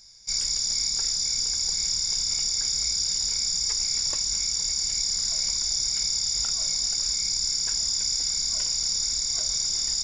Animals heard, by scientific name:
Physalaemus cuvieri